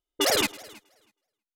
Arpeggiated Bleep With Delay
This was created by me using NI Massive within Renoise.